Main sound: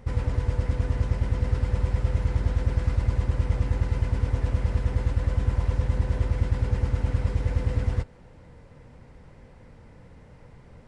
ship or boat